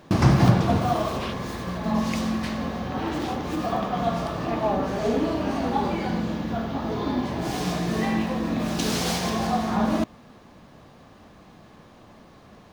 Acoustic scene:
crowded indoor